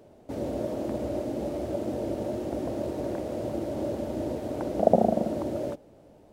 Some quiet gurgling/bubbling/other words here. How do I description please help. Not sure why this one is so noisy.